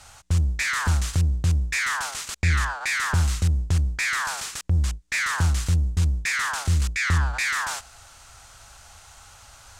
cs7 clone beat1
My custom CS7 drum synth
synth, cs8, drum